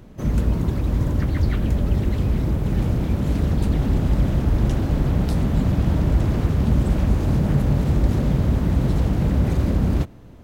Recording of a flock of fieldfares chattering in a tree. Recorded in otherwise open grassland with the distant noises from a city. MKH60 microphones into Oade FR2-le recorder.
birds, field-recording, birdsong, chatter, fieldfares, fieldfare